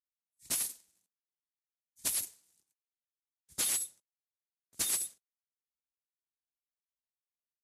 drop bag of coins